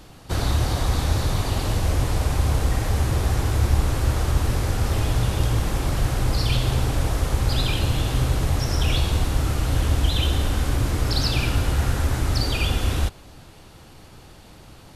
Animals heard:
Ovenbird, Red-eyed Vireo